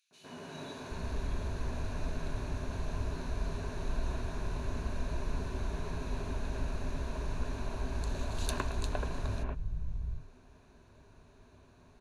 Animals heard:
Hermit Thrush